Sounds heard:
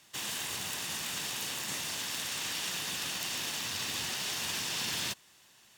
fire